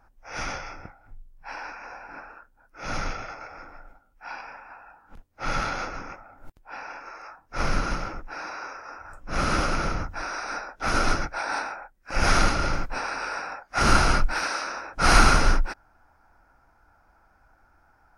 A woman breathing deeply.
Recorded with an Alctron T 51 ST.
{"fr":"Respiration Féminine - 1","desc":"Une femme respirant profondément.","tags":"respiration féminine femme humain corps efforts sport"}